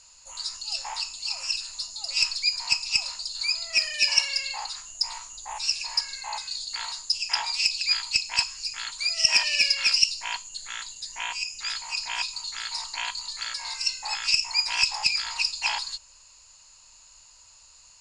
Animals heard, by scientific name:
Dendropsophus minutus, Dendropsophus nanus, Leptodactylus elenae, Physalaemus albonotatus, Physalaemus cuvieri, Scinax fuscovarius